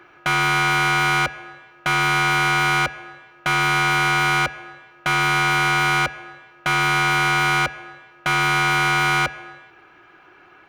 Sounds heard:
siren, alarm